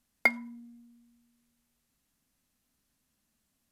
A balafon I recorded on minidisc.